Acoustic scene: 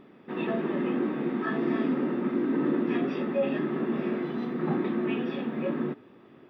subway